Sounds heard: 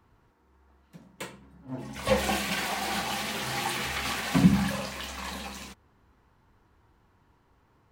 running water, toilet flushing